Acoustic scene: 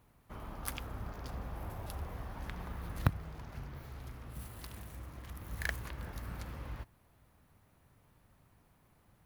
residential area